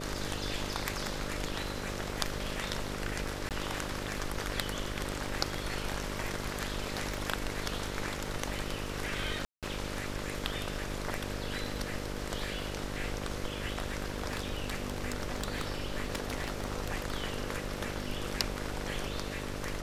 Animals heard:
Ovenbird, Red-eyed Vireo, Unknown Mammal